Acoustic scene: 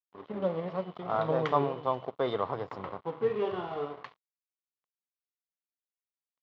restaurant